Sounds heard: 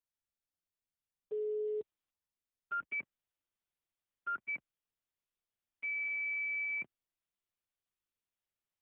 telephone, alarm